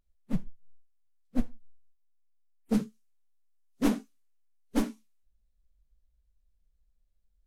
Multiple takes on cartoon swishes for transitions, first half of the file with lower intensity. Created by flinging a long wooden lathe next to the microphone which caused pronounced lower frequencies so you might want to run a hi-pass from ~150 Hz.
cartoon, swish